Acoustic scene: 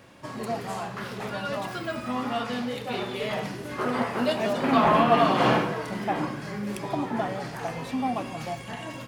crowded indoor